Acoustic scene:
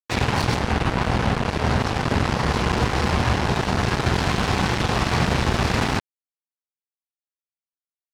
residential area